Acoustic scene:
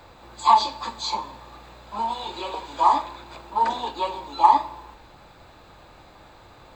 elevator